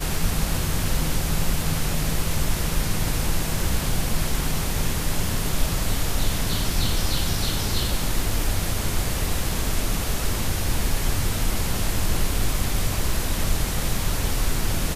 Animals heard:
Ovenbird